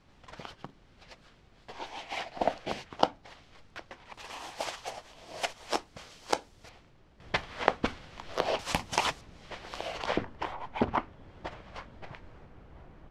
Getting high heels on/off. Recorded with a ZOOM H2 in a basement of a house, normalized with Audacity.